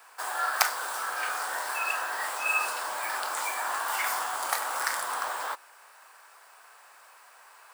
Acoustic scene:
park